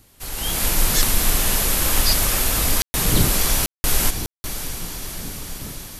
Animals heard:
Hawaii Amakihi, House Finch